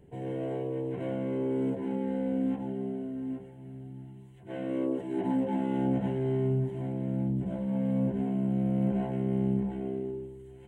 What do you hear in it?
Cello Play C - 03
Recording of a Cello improvising with the note C
Acoustic, Instruments